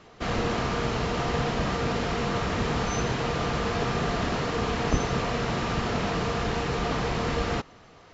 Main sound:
fan